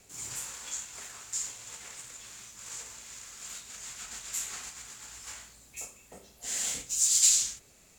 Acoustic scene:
restroom